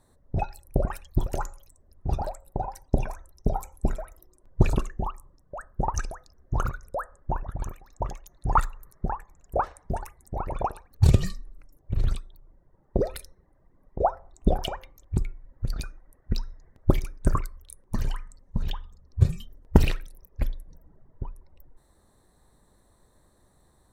The sound of me placing a large ceramic bowl into a sink full of water in various ways. Be aware some of these are really loud, so be careful! Recorded with an AT4021 mic into a modified Marantz 661.
blub, liquid, water, gurgle